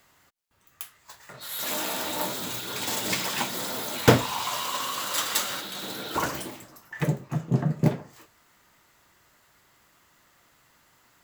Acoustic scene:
kitchen